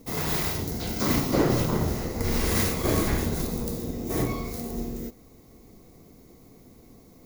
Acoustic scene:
elevator